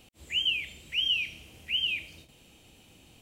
Nuthatch tells the whole forest who's boss. Nuthatch Singing A most beautiful song